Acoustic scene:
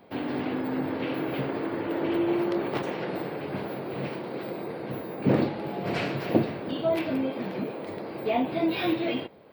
bus